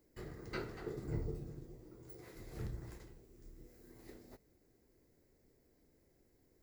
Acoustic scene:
elevator